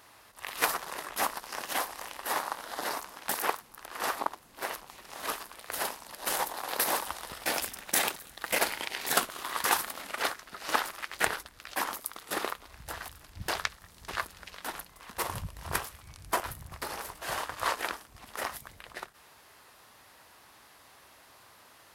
Footsteps, Stones, A
Raw audio of footsteps on a stone-filled driveway.
An example of how you might credit is by putting this in the description/credits:
The sound was recorded using a "H1 Zoom recorder" on 24th April 2016.